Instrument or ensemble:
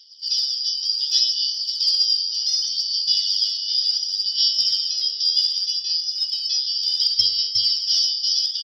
solo piano